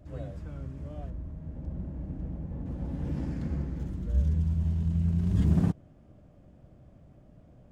1950 Ford Mercury interior ignition and cruise with revs
Recorded on Zoom H4N with Rode NTG-3.
The sound a vintage 1950 Ford Mercury car with v8 engine cruising and revving recorded from inside. Occasional voices towards the end.
50s, cruise, rev, car, engine, drive-by, drive, mercury, ignition, 1950, auto, ford, start, vehicle, vintage, v8, hotrod, automobile